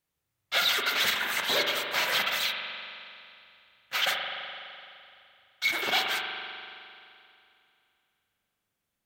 Sat in the back seat of a SUV with rubber floor mats when it had been raining. This tremendously annoying squeak happened, and so when we got to where we were going I recorded several on my Samsung phone.
floormat, noise, rubber, squeak